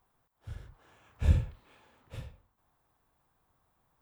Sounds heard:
breathing, respiratory sounds